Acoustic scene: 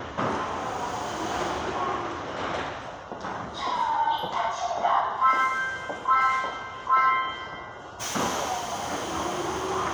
subway station